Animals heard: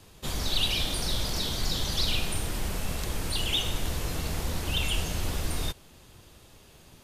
Black-capped Chickadee, Eastern Chipmunk, Ovenbird, Red-eyed Vireo